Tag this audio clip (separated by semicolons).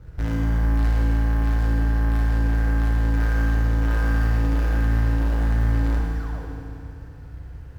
loop; drone; analog; two; cs-15; yamaha; bandpass; synthesizer; voice